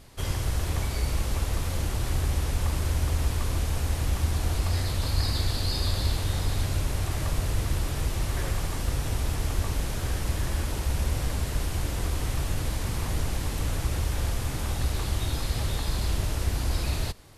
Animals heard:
Common Yellowthroat, Gray Catbird